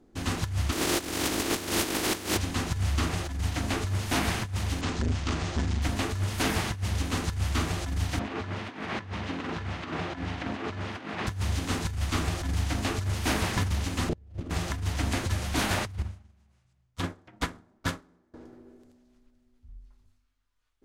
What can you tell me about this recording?
A short take of live percussions which i recorded in Logic pro for my own music production,I just thought i share it with you people. I,ll be sending more if i get feedback from you guys out there. Oh, the tempo is 105bpm
rhythm, BassDarbuka, etc, Deffs, Bendir, percussion, shaker